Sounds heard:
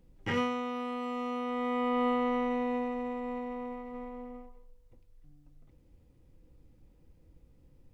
bowed string instrument, musical instrument, music